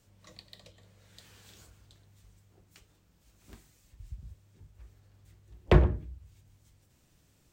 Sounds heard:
footsteps, wardrobe drawer open close